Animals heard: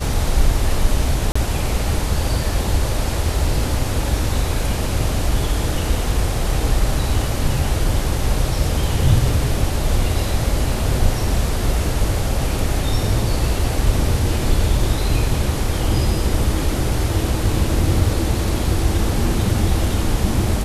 Eastern Wood-Pewee, unidentified bird